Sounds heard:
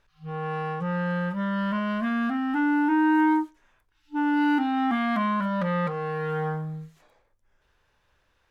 wind instrument and woodwind instrument, musical instrument, music